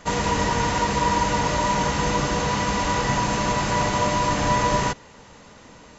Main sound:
fan